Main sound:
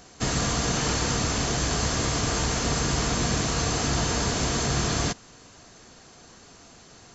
fan